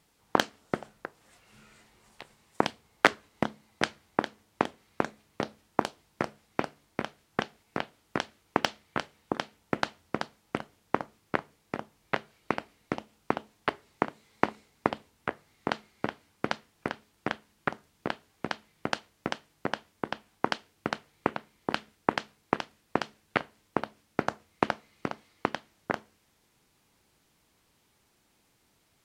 Hard-soled shoes on a tile floor with a fast pace. Recorded using a Shure SM58 microphone.